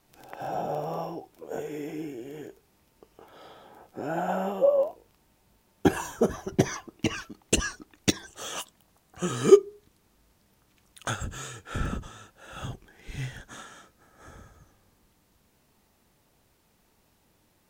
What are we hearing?
Man begs to be saved while dying.